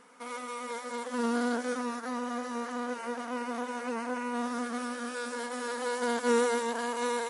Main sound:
insect buzz